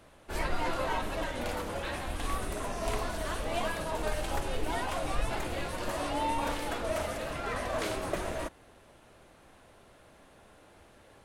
Park Ambiance
Field Recording at a sunday afternoon at Park Dona Lindu, Recife, Pernambuco, Brazil.
Field, H4n, Lindu, Park, Recife, Recording